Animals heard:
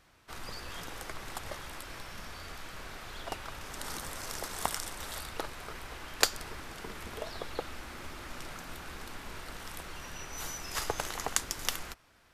Black-capped Chickadee, Black-throated Green Warbler, Red-eyed Vireo